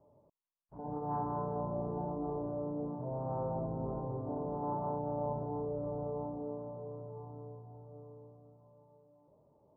It samples String Quartet No. 12 in F Major, Op.